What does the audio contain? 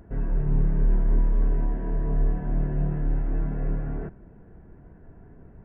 Five minutes of dark drone with binaural effects.
Created by processing in SirenAudio Generative pad generated by DSK Ethereal PadZ 2.
First few seconds long pad was generated in DSK Ethereal PadZ 2 synthesizer.
Then it was loaded into SirenAudio Generative granular processor and spliced into random segments. Generative played those segments randomly, reversing and overlapping them.
After all, some binaural autopanning effects were added.
atmosphere, binaural, dark, drone